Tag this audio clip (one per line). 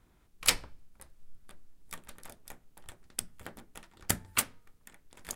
Deadbolt
Doorknob
Jiggle
Lock
Unlock